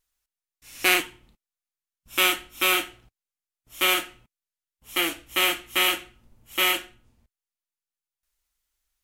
Here is the sound of a plastic duck caller
plastic, funny, hunter, duck, lol, squeaking, animal, quack, bird, toy